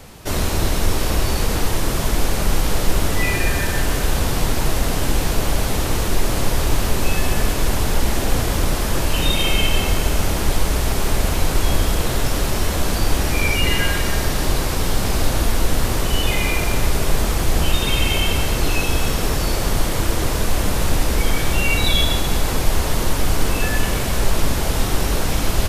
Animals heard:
Black-throated Green Warbler, Wood Thrush